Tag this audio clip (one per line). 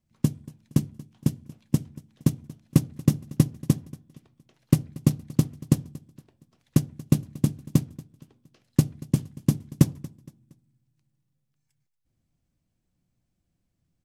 bass
beat
cajon
drum
loop
oriental
percussion
rhythm